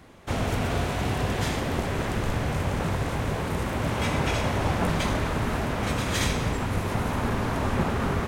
street light day people traffic activity soft haze Verdun, Montreal, Canada
activity, Canada, day, haze, light, Montreal, people, soft, street, traffic